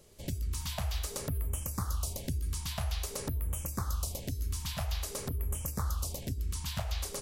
WhyDoWeLoop 120 bpm
120-bpm, drum-loop, drums, loop, percussion, rhythm